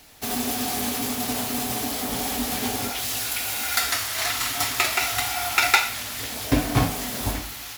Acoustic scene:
kitchen